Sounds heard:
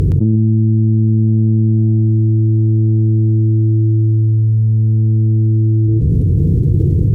bass guitar, guitar, plucked string instrument, musical instrument, music